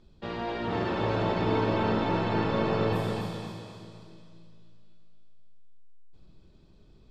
So I decided to create a few failure samples on a music-making program called Musescore. These are for big whopper failures and are very dramatic - they may also be used for a scary event in a film or play. For this project I used violins, violas, cellos, double basses, timpani, cymbals and brass. Enjoy!